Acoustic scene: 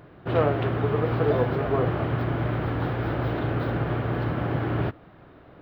subway